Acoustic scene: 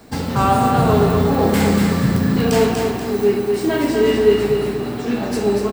cafe